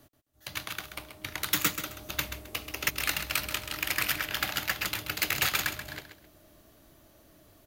keyboard Typing
Recorded audio of me, typing on a keyboard. And edit the audio in Audacity . Well kinda.
Typing, computer, Keyboard